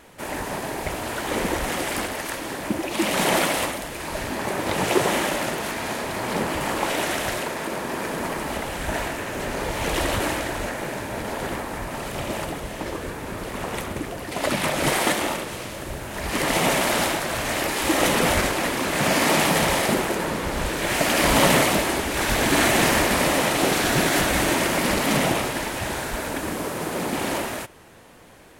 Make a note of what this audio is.
Sea Waves 03
beach, field-recording, sea, waves